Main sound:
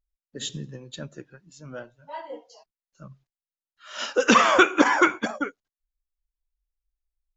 cough